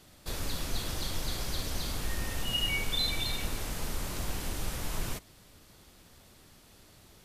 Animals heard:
Hermit Thrush, Ovenbird